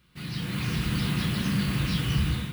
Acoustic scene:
park